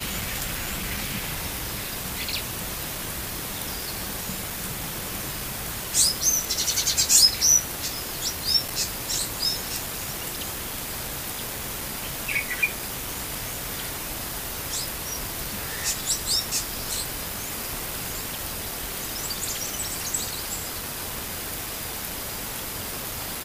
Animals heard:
African Gray Flycatcher, Common Bulbul